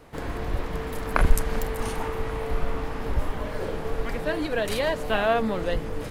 amsterdam drone 1
Drone coming from a huge car-park ventilation system at Museumplein in Amsterdam.
After recording the drone, I turned 180º and I went towards the Stedelijk Museum.
Recorded with a zoom h1n.
amsterdam, drone, field-recording, hypnotic, real, soundscape, ventilation